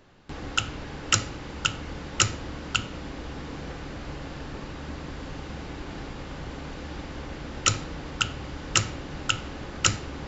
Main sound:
valve